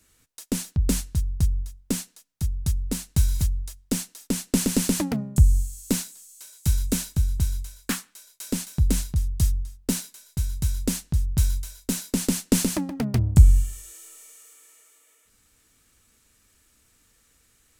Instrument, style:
drum kit, rock